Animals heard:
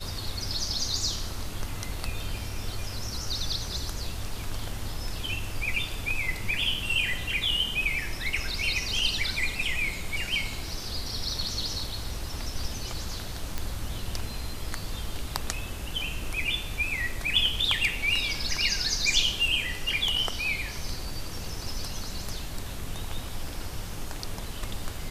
Black-and-white Warbler, Black-capped Chickadee, Chestnut-sided Warbler, Common Yellowthroat, Hermit Thrush, Ovenbird, Rose-breasted Grosbeak